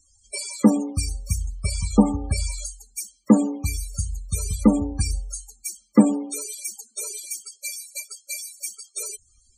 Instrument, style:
drum kit, hiphop